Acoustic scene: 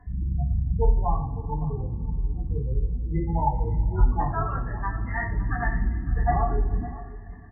car